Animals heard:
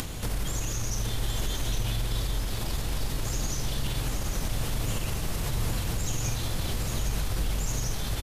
Black-capped Chickadee, Ovenbird, Red-eyed Vireo